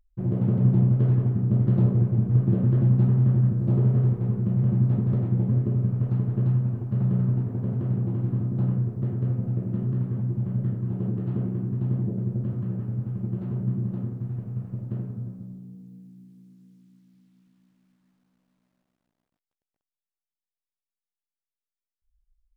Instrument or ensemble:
timpani